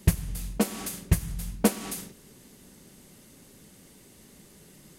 Inspired by the Billie Jean beat, and processed. Loopable. Gretsch Catalina Maple 22 kick, Premier Artist Maple snare.
Recorded using a SONY condenser mic and an iRiver H340.